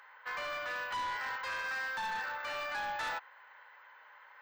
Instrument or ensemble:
solo piano